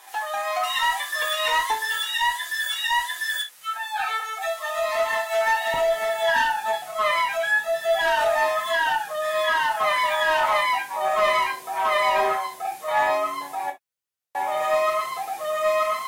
Random playing of noisy violin phrases with the great kazoo.
violin, random, phrase, noise